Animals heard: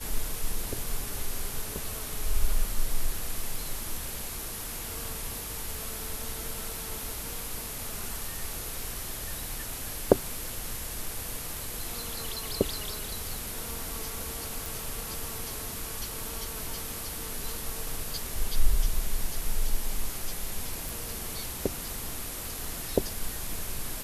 Hawaii Amakihi, Japanese Bush Warbler